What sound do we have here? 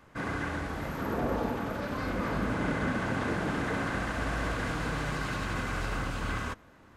200714 1223-2 FR JetFighters
Air force parade during French National Day. (airplanes, 2nd file)
I made this recording on July 14th (which is the French National Day), from my balcony, located in the suburbs of Paris (France)
One can hear jet fighters flying over the silent town, some cars passing by in the street, voices of some people watching the show, and some rain drops flying in the air.
Recorded in July 2020 with an Olympus LS-P4 and a Rode Stereo videomic X (SVMX).
Fade in/out applied in Audacity.
air-force, street, pilot, jet, parade, airplanes, France, aircraft, soldiers, fighters, city, field-recording, noise, town, military, flight, airplane, army, atmosphere, soundscape, show, plane, ambience, fighter, fly, national-day, aircrafts, planes, suburbs, Paris